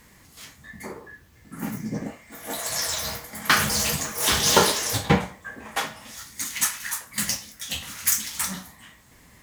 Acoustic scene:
restroom